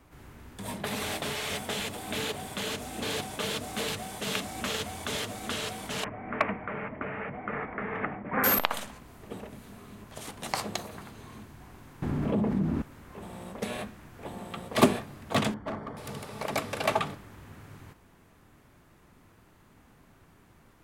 Printing with an HP Photosmart C4400 printer. Recorded with a Zoom H4n portable recorder.
print, printing, printer, machine, mechanical, hp